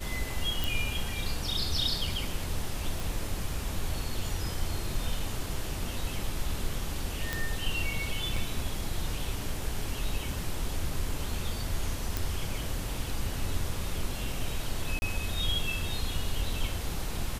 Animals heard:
Hermit Thrush, Mourning Warbler, Red-eyed Vireo